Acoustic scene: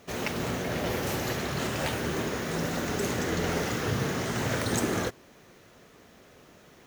residential area